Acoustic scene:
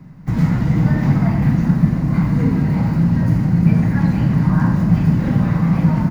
subway station